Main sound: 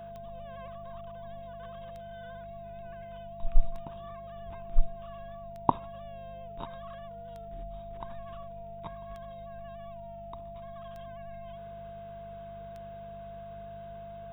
mosquito